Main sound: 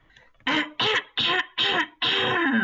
throat clearing